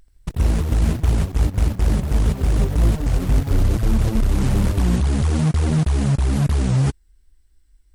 Short decay and release dark hoover.
hoover, hard, dark